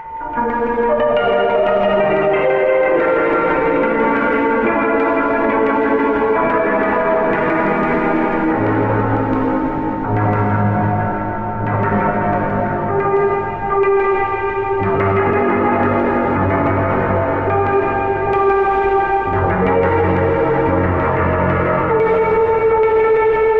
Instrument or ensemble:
solo piano